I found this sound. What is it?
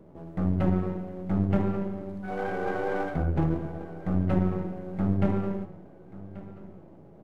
Genre: Orchestra
Short Orchestra